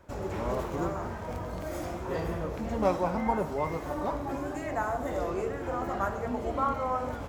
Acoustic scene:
restaurant